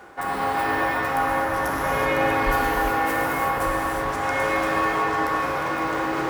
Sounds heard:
walk and footsteps